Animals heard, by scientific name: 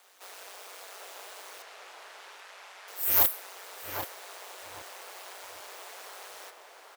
Poecilimon hoelzeli